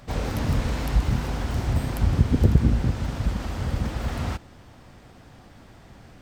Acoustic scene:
street